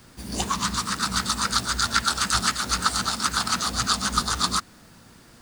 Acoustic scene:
restroom